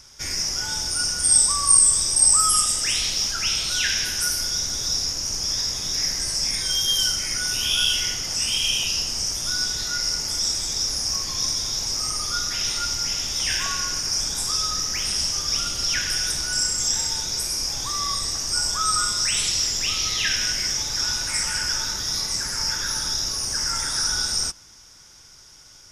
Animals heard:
Black-spotted Bare-eye, Gray Antbird, Screaming Piha, Thrush-like Wren, White-throated Toucan